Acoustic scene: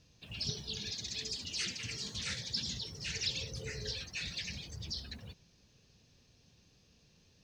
park